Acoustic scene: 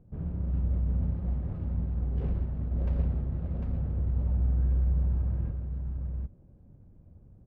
bus